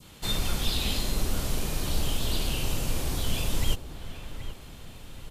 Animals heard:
American Crow, Eastern Wood pewee, Hermit Thrush, Red-eyed Vireo, Rose-breasted Grosbeak